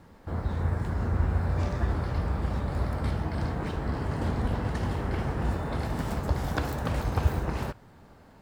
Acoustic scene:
residential area